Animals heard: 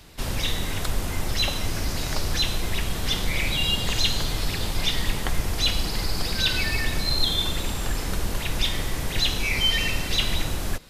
American Robin, Cedar Waxwing, Chestnut-sided Warbler, Ovenbird, Pine Warbler, Wood Thrush